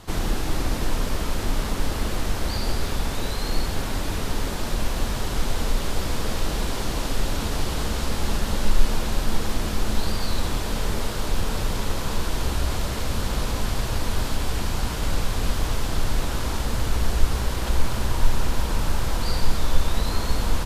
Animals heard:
Eastern Wood pewee